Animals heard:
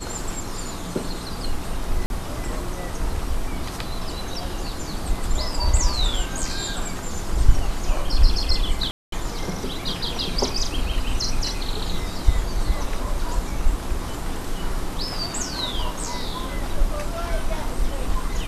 House Wren, Rufous-collared Sparrow